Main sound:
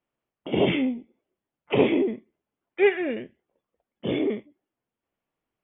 throat clearing